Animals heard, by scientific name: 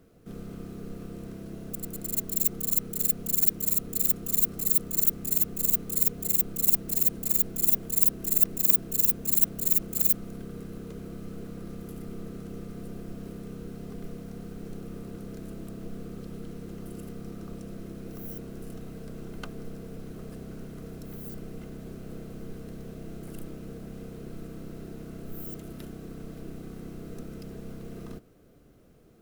Broughtonia domogledi